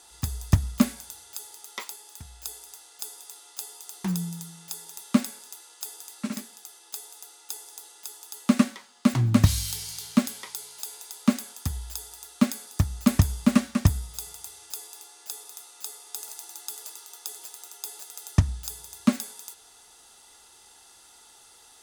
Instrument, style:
drum kit, jazz